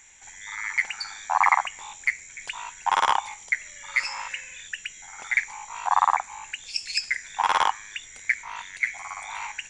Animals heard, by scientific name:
Dendropsophus minutus, Dendropsophus nanus, Leptodactylus podicipinus, Phyllomedusa sauvagii, Physalaemus albonotatus, Pithecopus azureus, Scinax fuscovarius